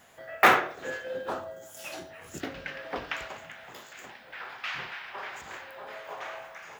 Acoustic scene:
elevator